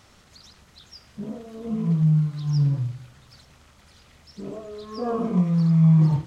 Lion roaring
You hear a lion, raven and some water.
bellow, cat, field-recording, lion, lions, roar